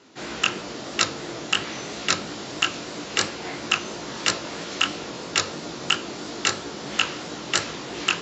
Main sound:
valve